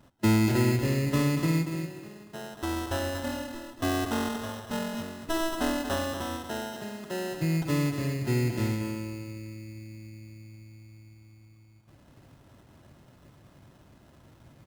A major scale played on a Yamaha Pacifica, run through a Marshall MG100DFX.